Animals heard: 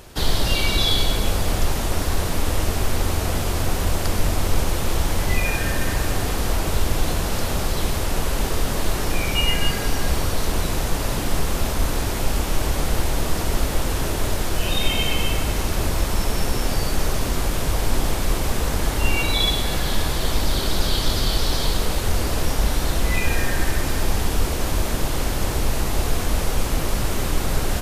Black-throated Green Warbler, Ovenbird, Wood Thrush